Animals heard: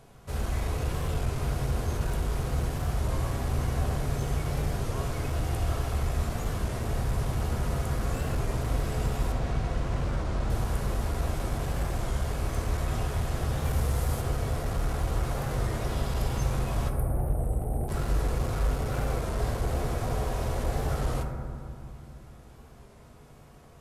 American Crow